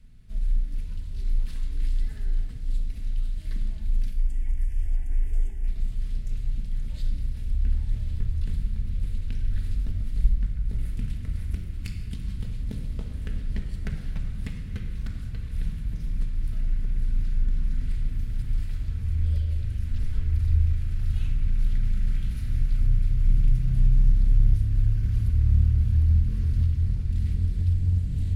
town square in varde 01
Recorded in the middle of the town square in Varde, Denmark. I sat down on a bench, waiting for the bells to announce the twelve o clock ring. Lots of people, cars and chatter.
Recorded with a Sony HI-MD walkman MZ-NH1 minidisc recorder and a pair of binaural microphones. Edited in Audacity 1.3.9.
background-ambience, bells, cars, ding, footsteps, people, talk